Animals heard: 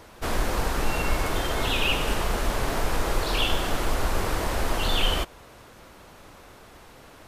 Hermit Thrush, Red-eyed Vireo